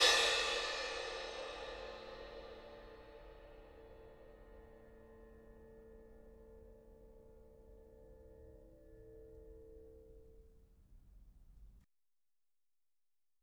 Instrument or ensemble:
clash cymbals